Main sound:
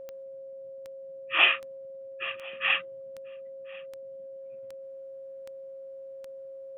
sniff